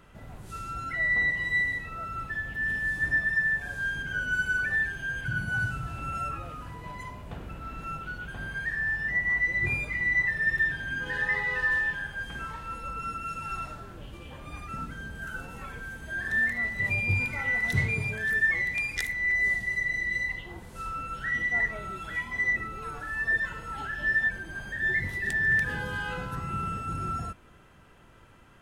This is another recording from "Old Bell Park" in suburban Shanghai made on a weekday afternoon. This is primarily a recording of an outstanding flautist, but one can also identify the chirping of birds along with the sounds made by people sweeping the path. A small metal boat piloted by tourists can be heard bumping into the sides of a small, man-made river.